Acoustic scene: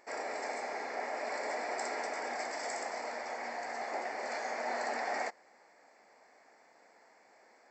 bus